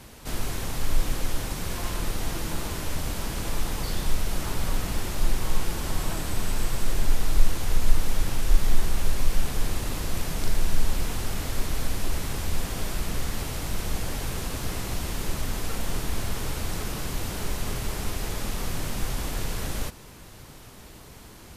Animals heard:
Golden-crowned Kinglet, Red-eyed Vireo